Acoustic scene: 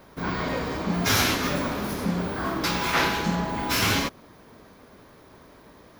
cafe